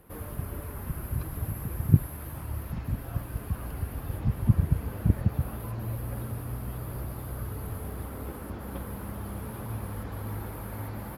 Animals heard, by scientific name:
Cicadatra atra